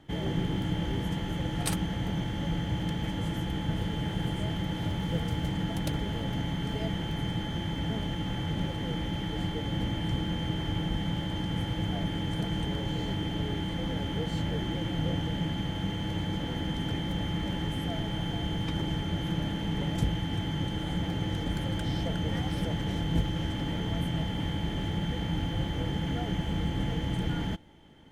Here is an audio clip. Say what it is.
-09 SE 4ch ATMO flight dbx-del before start with close sounds, plane
Recording inside of (probably) Airbus 380 during beginning of a flight from Warsaw to Dubai, 30.12.2016. Constant drone, noise and beeping sound. Towards the end we hear people moving around, opening lockers etc.
4 channel recording made with Zoom H2n